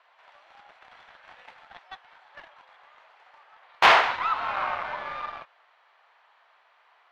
lewes bangs & cheers
Lewes bonfire night parade, England. Crowds of people dress in historic costumes and burn effigies of the pope and political leaders. Lots of bangs, fireworks going off, chanting, shouting.
lewes, crowd, fireworks, noisy, bangs, march, people, bonfire